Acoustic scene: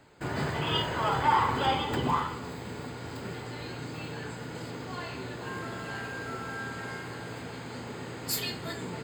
subway